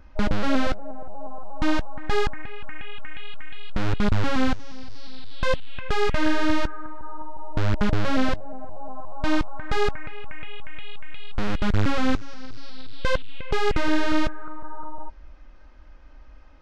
4 LFO acid loops at 126bpm
4 breaks of acid tones sequenced in Jeskola Buzz with Ohm Boys LFO Delay effect, perfect loop at 126 bpm.